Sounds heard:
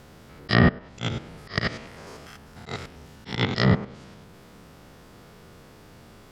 livestock and farm animals and working animals, animal